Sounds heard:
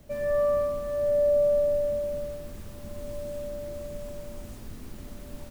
piano, keyboard (musical), musical instrument, music